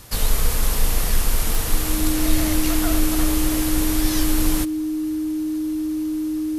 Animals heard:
Erckel's Francolin, Hawaii Amakihi